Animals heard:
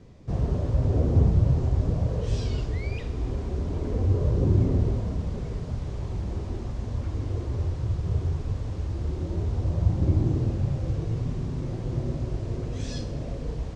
Gray Catbird, Great Crested Flycatcher